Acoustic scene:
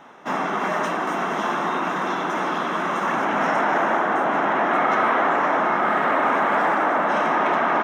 subway station